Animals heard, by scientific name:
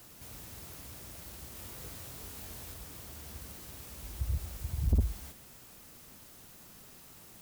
Ephippiger diurnus